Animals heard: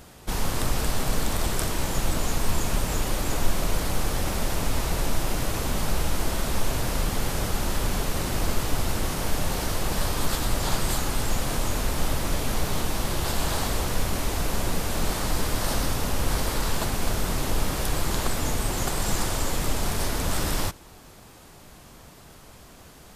Blackburnian Warbler